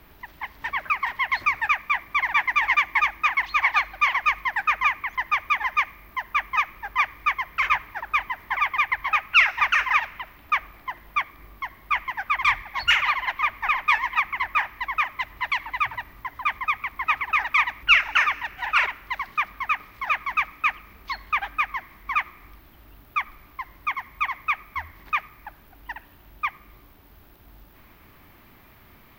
Naakka, naakkaparvi / Jackdaw, a small flock of jackdaws at the ruins, some insects and small birds in the bg, autumn (Corvus monedula)
Pieni parvi naakkoja ääntelee raunioilla. Taustalla vähän muita lintuja, jokunen hyönteinen. Syksy. (Corvus monedula)
Paikka/Place: Suomi / Finland / Raasepori
Aika/Date: 24.09.1996